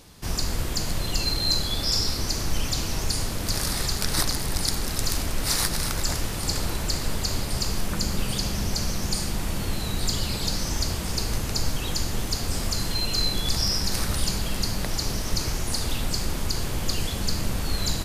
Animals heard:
Black-throated Blue Warbler, Black-throated Green Warbler, Eastern Chipmunk, Red-eyed Vireo